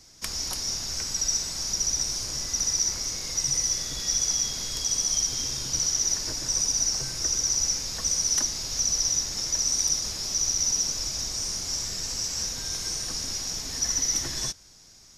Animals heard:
Amazonian Barred-Woodcreeper, Amazonian Grosbeak, Black-faced Antthrush, Little Tinamou